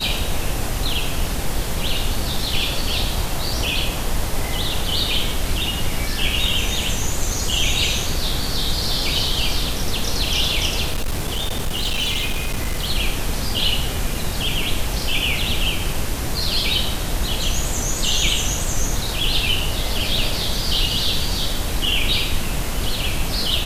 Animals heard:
Black-and-white Warbler, Ovenbird, Red-eyed Vireo